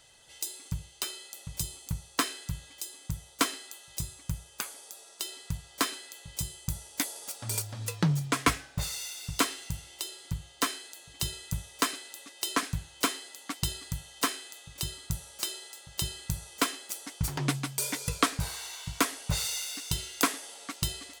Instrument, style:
drum kit, funk